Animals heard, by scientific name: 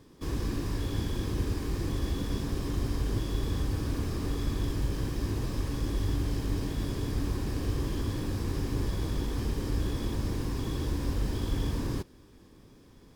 Oecanthus pellucens